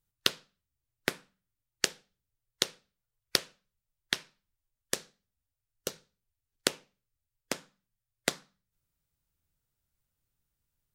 Close Combat Whip Stick Switch Strike Flesh Multiple
Flexible switch hitting human flesh.
combat, fight, fighting, foley, fx, hit, sfx, sound, soundeffects, soundfx, studio, switch, whip